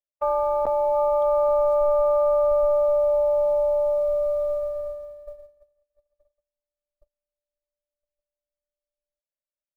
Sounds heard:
bell